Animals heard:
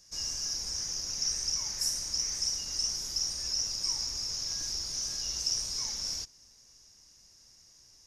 Barred Forest-Falcon, Gray Antbird, Screaming Piha, unidentified bird